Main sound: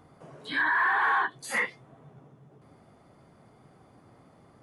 sneeze